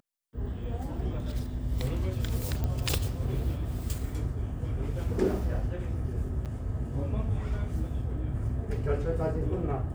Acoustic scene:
crowded indoor